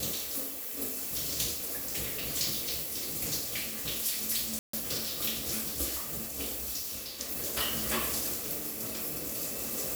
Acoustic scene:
restroom